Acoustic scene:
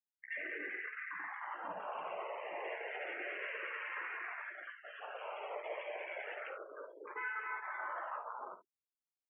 residential area